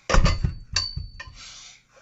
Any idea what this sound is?
awfulTHEaudio runterfallen 03
2 things falling on an carpet ground touching an metal chair, taken with AKGc4000b
ground, carpet, metal, thing, falling-down